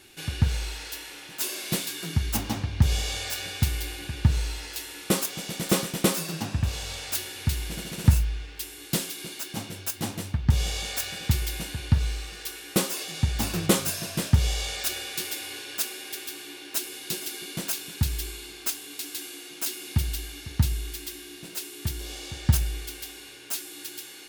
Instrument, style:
drum kit, jazz